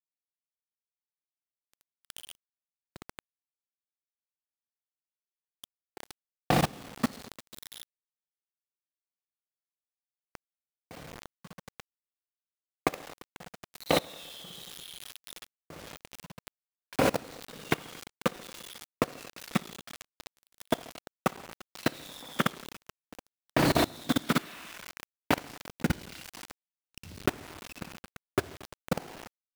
Fireworks in city
Recorded in a city with several firework displays nearby. Reverberation from buildings is quite noticeable. Recorded by a Wileyfox Storm.